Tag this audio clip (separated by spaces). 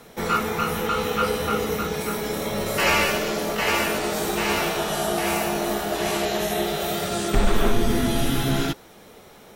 Alien Ambient Audio Background Creepy Dub Dubstep Effect Electronic Funny halloween Noise Sound Spooky Synth Weird